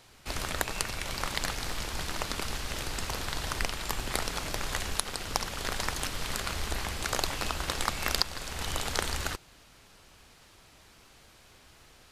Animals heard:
American Robin